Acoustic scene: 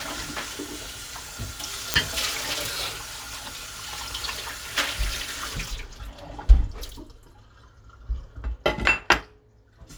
kitchen